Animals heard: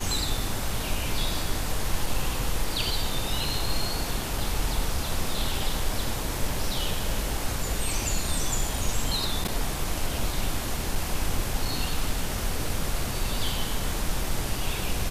Black-throated Green Warbler, Blackburnian Warbler, Blue-headed Vireo, Eastern Wood pewee, Ovenbird, Red-eyed Vireo